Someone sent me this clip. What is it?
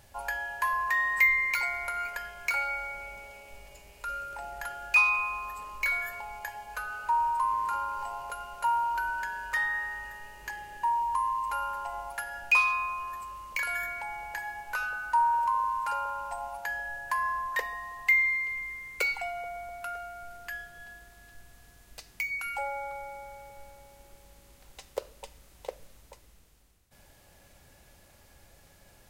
Binaural field-recording of an edelweiss music box, including the wound up noise.